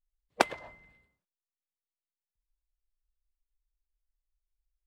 baseball-hit-03
Processed sound of a baseball hit to make it have more impact. I reverbed some frequencies, and mixed several versions. Version 3